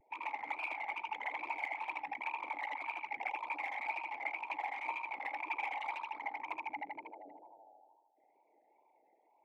Rhythmic, low pitched noise pulses with vocal formant filtering, reverberant spectral sweep at end.
sci-fi, sound-effect, horror, synth